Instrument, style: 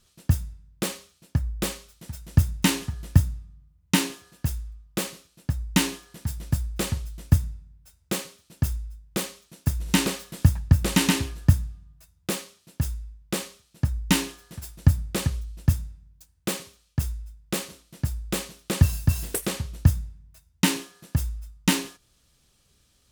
drum kit, funk